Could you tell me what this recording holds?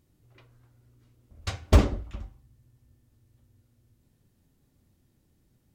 Closing Bathroom Door
Bathroom, Closing, Door